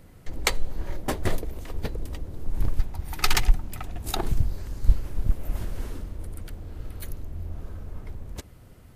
I'm arriving with my bike and fasten it to an appropriate piece of street furniture. I walk towards and climb the stairs that lead from the street to the door that gives access to the staircase I share with 7 others and find my keys, at first I take the wrong keys. I unlock the door to open it. I wipe my feet on the doormat. I open the mailbox and take out what's in it before closing it again. I climb the stairs to the third floor where I open the door to my apartment. I close it again and walk into my livingroom throwing the keys on the table. My shoes are wet and I wear corduroy jeans. Recorded with an Edirol-R09 in the inside pocket of my jacket.